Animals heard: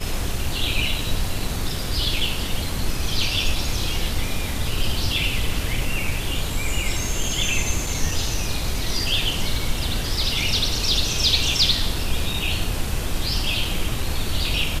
Black-and-white Warbler, Chestnut-sided Warbler, Eastern Wood pewee, Ovenbird, Red-eyed Vireo, Rose-breasted Grosbeak, Winter Wren